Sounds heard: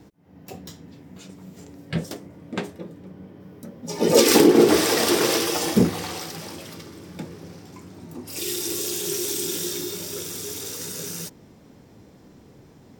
footsteps, light switch, running water, toilet flushing